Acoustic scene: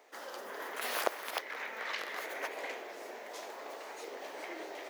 crowded indoor